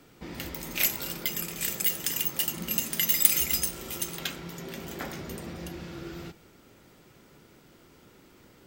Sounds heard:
keychain